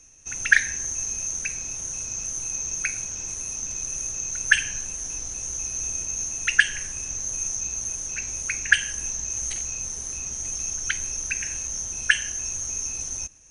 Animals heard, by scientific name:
Leptodactylus podicipinus